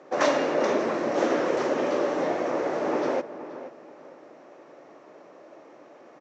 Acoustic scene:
crowded indoor